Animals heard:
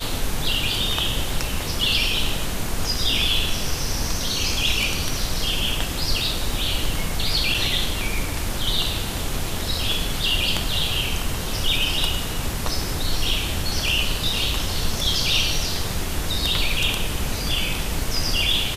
Black-throated Blue Warbler, Ovenbird, Red-eyed Vireo